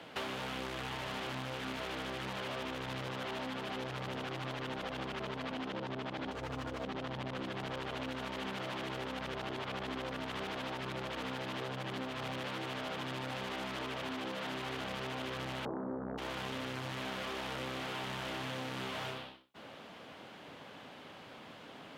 A dynamic gong. Created using the Venom Audio Synthesizer. Recorded and processed with Sony Sound Forge 10.
Techniques used:
-Analog subtractive sound synthesis
-Signal processing